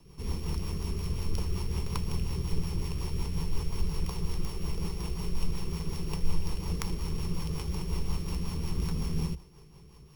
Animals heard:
Black-throated Green Warbler, Hairy Woodpecker